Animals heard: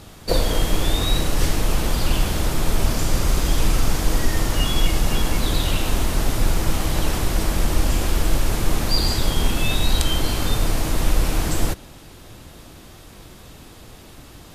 Eastern Wood pewee, Hermit Thrush, Pileated Woodpecker, Red-eyed Vireo